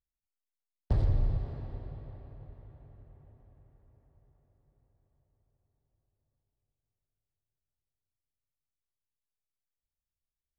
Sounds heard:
explosion